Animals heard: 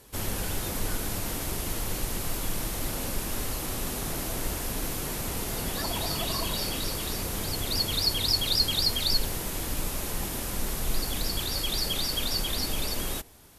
Erckel's Francolin, Hawaii Amakihi, Wild Turkey